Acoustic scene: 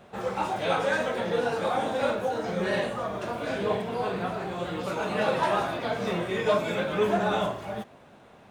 crowded indoor